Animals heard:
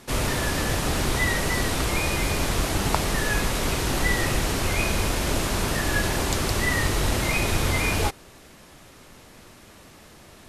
Yellow-backed Oriole